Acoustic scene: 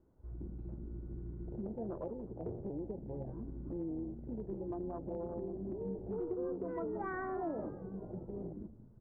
restaurant